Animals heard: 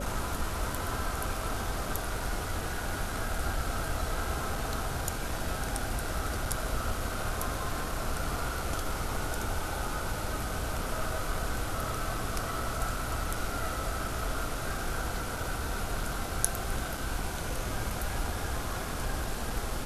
Canada Goose